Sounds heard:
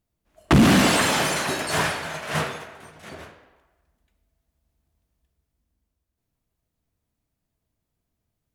shatter, explosion, glass